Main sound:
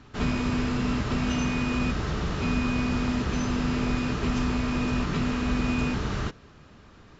slide rail